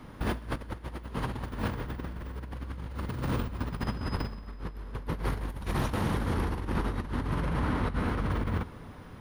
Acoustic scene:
street